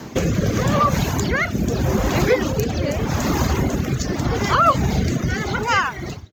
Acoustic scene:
park